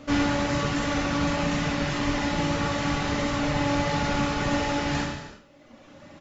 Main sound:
fan